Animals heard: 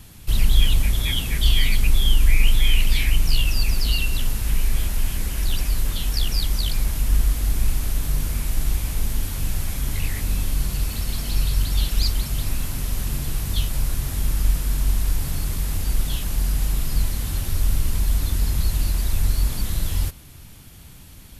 Eurasian Skylark, Hawaii Amakihi, Red-billed Leiothrix